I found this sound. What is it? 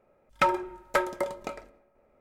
Me dropping a wooden batten on my driveway at various heights. I did it around 21:30 so there would be no traffic or bird noises etc. Nice clean sound.
If not, that's fine 😊
The more the merrier. Thanks